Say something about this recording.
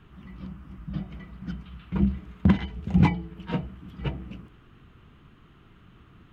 Contact Mic Newport Footbridge Floor 01
southwales, footbridge, vibration, rumble, newport, bridge, contact, contactmic, eerie